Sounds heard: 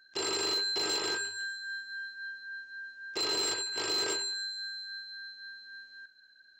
telephone, alarm